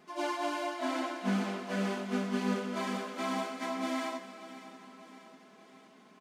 synth-1 sound loop
loop, sound, synth-1, techno, trance, vst